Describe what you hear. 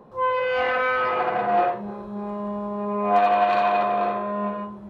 Heavy wrought-iron cemetery gate opening. Short sample of the shivery groaning sound of the hinges as the gate is moved. Field recording which has been processed (trimmed and normalized).